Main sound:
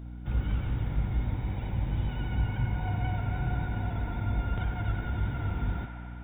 mosquito